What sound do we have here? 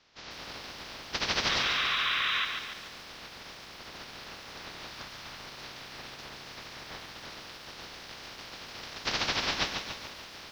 Wren in the evening
Sorry about this, but it is just too tempting to upload more of our
"neighbour". The poor man is still singing to attract a mate, this time
in the evening. AT 835 ST, Quadmic preamp into iriver ihp-120.